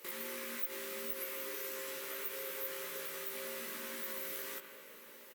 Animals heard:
Hawaii Amakihi, Warbling White-eye